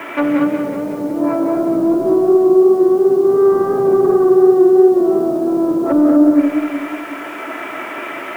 Violin - G major
Part of the Good-sounds dataset of monophonic instrumental sounds.
instrument::violin
note::G
good-sounds-id::6273
mode::major
Gmajor, good-sounds, neumann-U87, scale, violin